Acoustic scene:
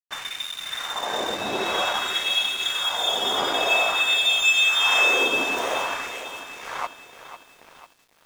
subway station